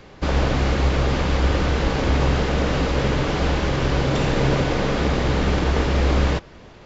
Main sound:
fan